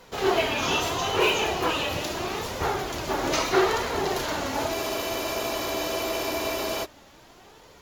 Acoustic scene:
subway station